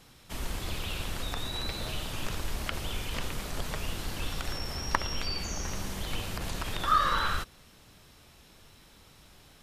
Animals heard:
American Crow, Black-throated Green Warbler, Eastern Wood pewee, Red-eyed Vireo